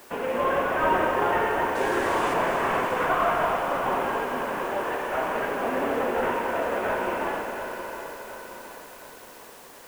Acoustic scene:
cafe